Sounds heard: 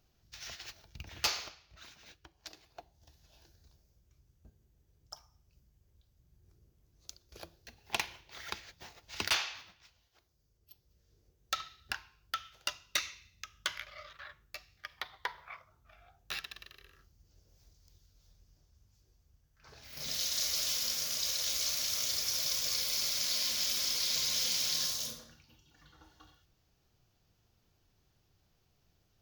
cutlery dishes, running water